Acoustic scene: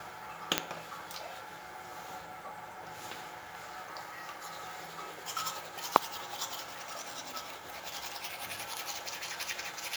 restroom